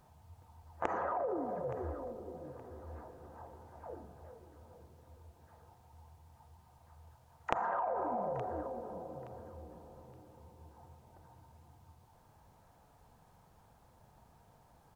WNIU Radio 04
Contact mic recording of radio tower support cables (former DeKalb, Illinois, USA station WNIU). Characteristic "ray gun" sound when wire is struck.
radio, Schertler, Illinois, tower, sony-pcm-d50, DeKalb, sample, DYN-E-SET, since-demolished, stays, contact, cable, WNIU, wikiGong, contact-microphone, field-recording, NIU